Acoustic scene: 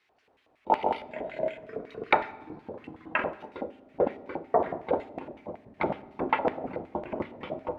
kitchen